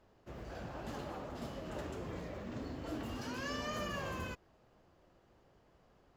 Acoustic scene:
crowded indoor